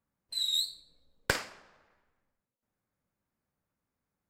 Firecracker Rocket Shoot Blast
It's Diwali currently (An Indian Festival of Lights), everyone's blowing firecrackers and other fun stuff.
Diwali, Festival, Fire-cracker